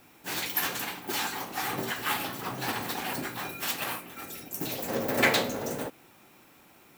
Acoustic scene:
kitchen